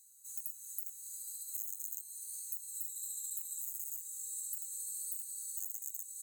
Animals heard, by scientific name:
Poecilimon macedonicus